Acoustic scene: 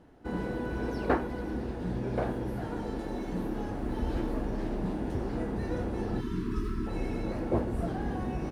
cafe